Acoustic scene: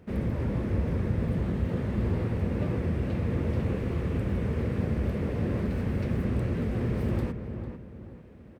subway